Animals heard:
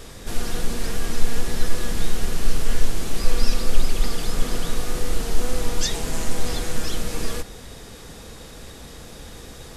Hawaii Amakihi